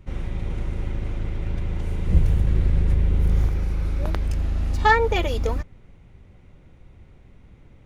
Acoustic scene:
car